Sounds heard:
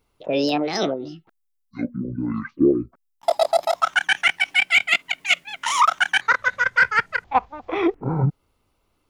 laughter, human voice